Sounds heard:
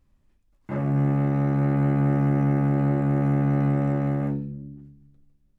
bowed string instrument, musical instrument, music